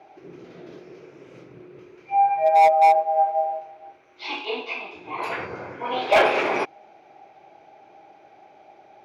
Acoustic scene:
elevator